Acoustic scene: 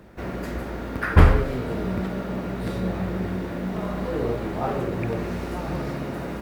cafe